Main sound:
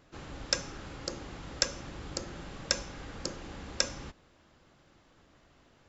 valve